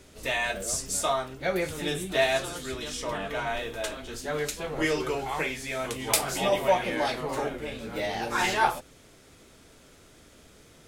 crowd int small group young people kitchen party
int, group, young, people, crowd, kitchen, small, party